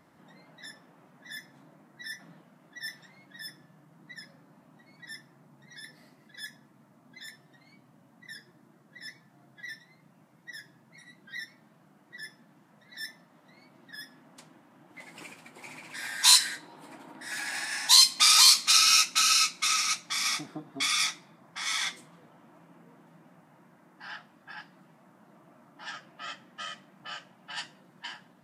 Stand Off
Two Rainbow Lorikeet Parrots stand-off over black sunflower seeds, each with an interesting soft chirp before one flies over and shoos the other. Neutral Bay, Sydney, New South Wales, Australia, 19/04/2017, 14:59.
Tweet, Winged, Chirp, Australian, Lorikeets, Tweeting, Seeds, Eating, Wings, Birds, Parrot, Rainbow-Lorikeet, Chirping, Australia, Bird, Lorikeet, Food, Rainbow, Sunflower-Seeds, Ringtone, Stand-Off, Parrots